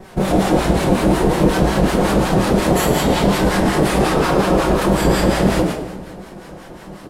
ambience Vienna Mitte shopping mall TheMall 2nd floor
Ambience recording of the 2nd floor in the shopping mall "The Mall" in Vienna, Austria.
Recorded with the Zoom H4n.